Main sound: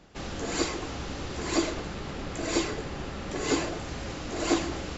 slide rail